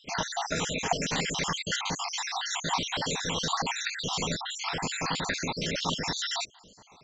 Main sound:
pump